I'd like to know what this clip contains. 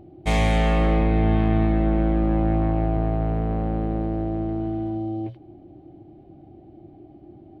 Guitar power chord + bass + kick + cymbal hit